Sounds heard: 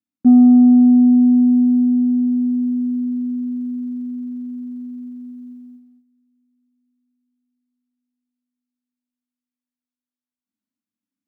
piano, keyboard (musical), musical instrument, music